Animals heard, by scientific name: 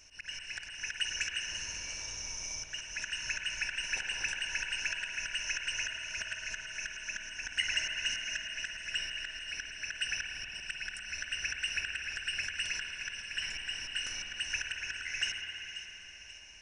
Leptodactylus podicipinus, Pithecopus azureus